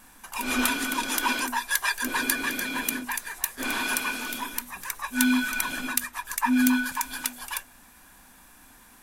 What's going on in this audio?
Soundscape GWAEtoy randombyBjorn
First soundscape crafted and edited mixing sounds from Switzerland, Athens and Gent